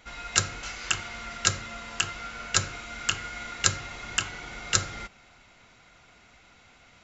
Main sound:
valve